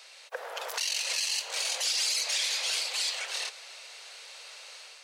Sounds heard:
bird, wild animals, animal